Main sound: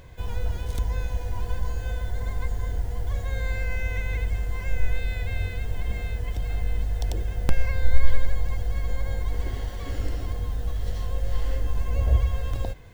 mosquito